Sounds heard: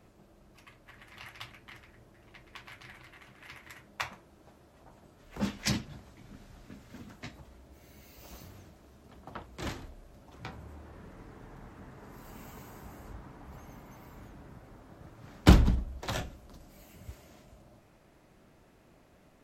keyboard typing, window open close